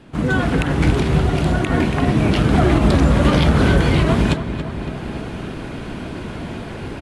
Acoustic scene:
park